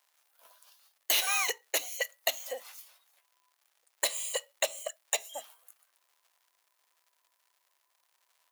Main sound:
cough